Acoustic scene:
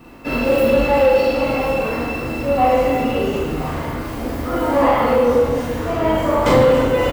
subway station